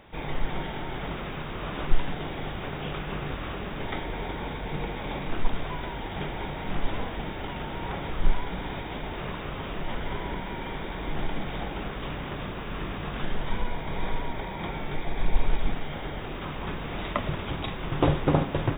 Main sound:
mosquito